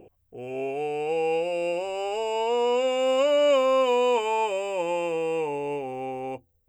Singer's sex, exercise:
male, scales